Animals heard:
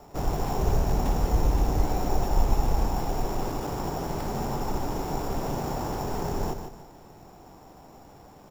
Red-winged Blackbird